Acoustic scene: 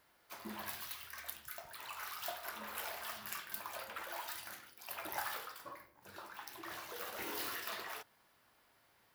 restroom